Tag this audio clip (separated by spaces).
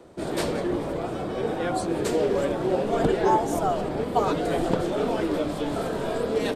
Pit-trading floor-trader floor puts stock-market crash cry money open-outcry options